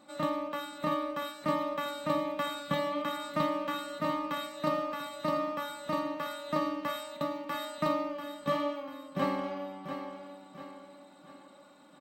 sarod loop2
Sarod w/no processing. loop
world, sarod, raga, indian